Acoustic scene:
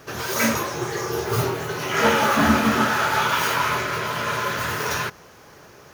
restroom